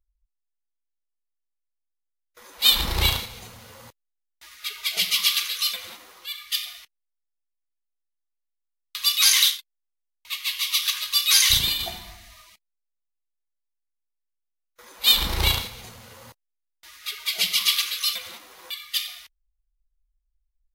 From summer 2008 trip around Europe, recorded with my Creative mp3 player.Crazy song from a friend's bird in Munich, Germany